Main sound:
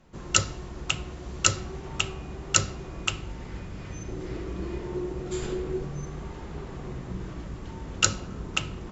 valve